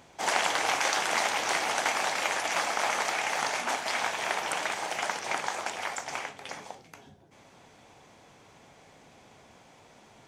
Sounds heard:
applause, crowd, human group actions